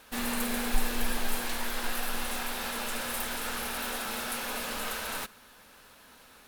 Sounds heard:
trickle and dribble, bathtub (filling or washing), water tap and faucet, pour, liquid, domestic sounds and home sounds